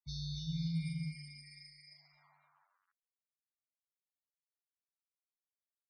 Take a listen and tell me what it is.
A curious yet unnerving sounding hit intended to startle audiences.